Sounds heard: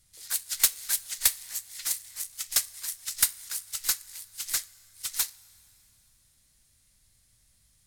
rattle (instrument), percussion, musical instrument, music